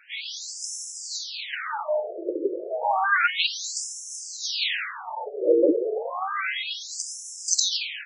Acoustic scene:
restaurant